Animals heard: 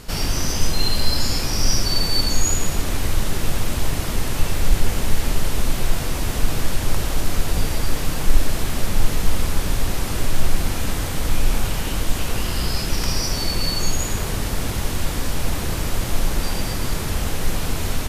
Black-throated Green Warbler